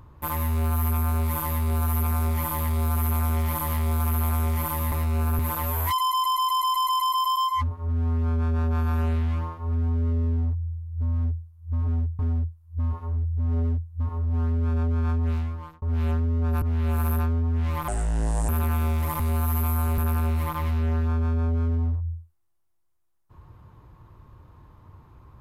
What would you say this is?
it is a very strange sound:) made by my reloop rmx-30 DJ mixer's and Sb live soundcard's bug! there could be a malfunction and when i used the gain potmeter the sound from nowhere (the cable, the mixer, the soundcard, don't know..) became mad. it is travelling on freaky frequencies which makes your ear bad. it is worth to listen:) pure hardware sound
digital, experimental, fx, horror, noise, sound-effect